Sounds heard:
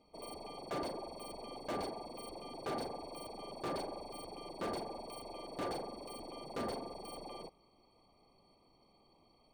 alarm